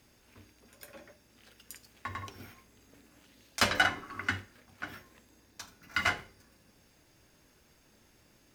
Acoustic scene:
kitchen